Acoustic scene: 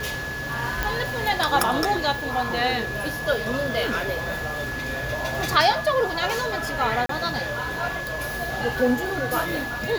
restaurant